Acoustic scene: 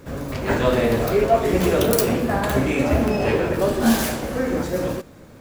crowded indoor